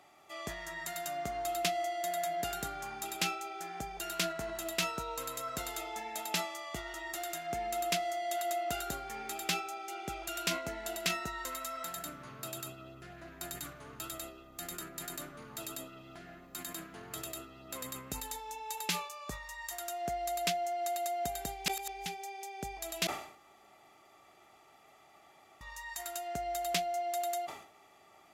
Sad Hard Beat.
Hip Hop Type Sad Beat 153bpm. I Made it on abelton live lite.
hard, beat, drum, bass, sad, loop